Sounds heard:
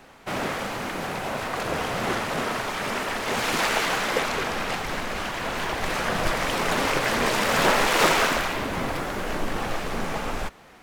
waves and surf, ocean, water